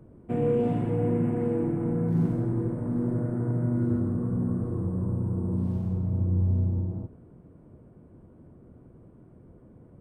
electric organ(spacey)
The organ sound processed with Gverb to give it the sound
of a larger room, like a music hall(but smaller).